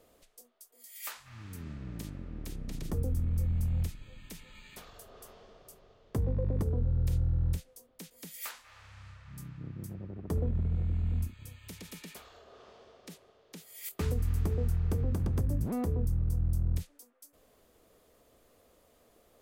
130bpm - FLStudio - 12 instruments
Features:
Thick, heavy 808 bass
sci-fi sfx/ambience
808 kick
short tick (hihats)
reverse cymbal
reverberating (echo/delay) clap
long breaths
light synth melody
beat, dark, synth, techno